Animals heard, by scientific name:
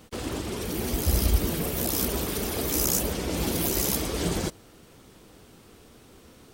Chorthippus albomarginatus